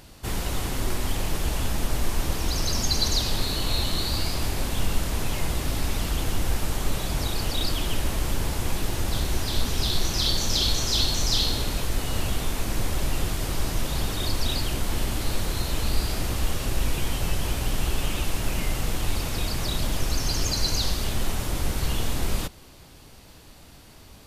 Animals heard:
Black-throated Blue Warbler, Chestnut-sided Warbler, Mourning Warbler, Ovenbird, Red-eyed Vireo